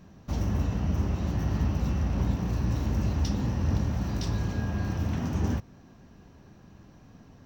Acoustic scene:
bus